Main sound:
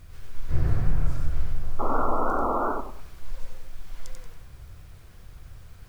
mosquito